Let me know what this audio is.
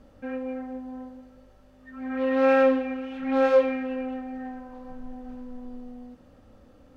Flute Play C - 01
Recording of a Flute improvising with the note C